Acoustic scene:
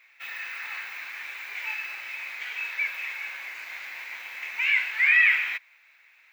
park